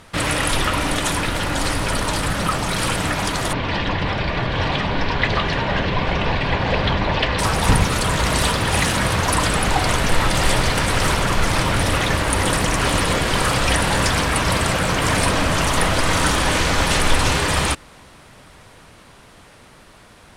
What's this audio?
rain traffic thunder
Rain, traffic and some distant thunder. Recorded in Solna, Sweden.
rain, traffic